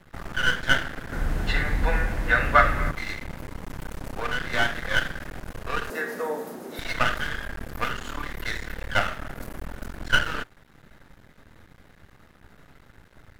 0087 Fish seller female and male
Fish seller female and male with a speaker. Traffic background
20120118